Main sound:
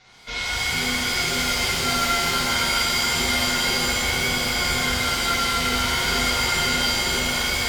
slide rail